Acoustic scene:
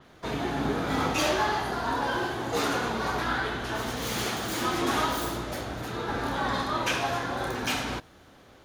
restaurant